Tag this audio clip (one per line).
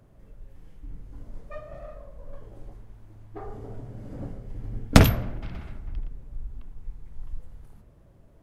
industrial
open